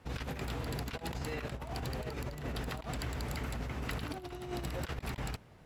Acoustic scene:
crowded indoor